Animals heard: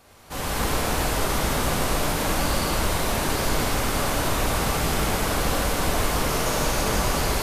Dusky Flycatcher, Wilson's Warbler